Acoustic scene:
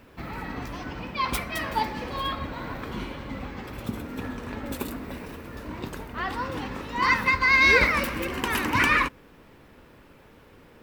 park